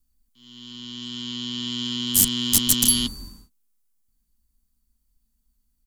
Light-bulb overloading and filament burning through.
50Hz hum increasing in volume ending in the ping of a lightbulb burning through due to overload of voltage or old age.
bulb, burning, electricity, filament, hum, light, through